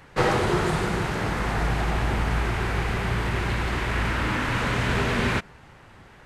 Sketchy Neighborhood Traffic Day
Daytime traffic passes in a sketchy neighborhood, early fall. Ambience.
ambience, day, fall, field-recording, leaves